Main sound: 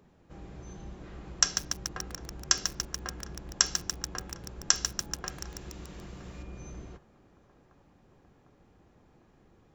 valve